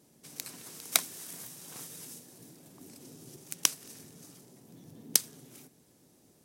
snapping braches pine tree winter 1
Good use for Christmas tree branches being removed
snap, foley, tree, wood-branch, Ext, field-recording, break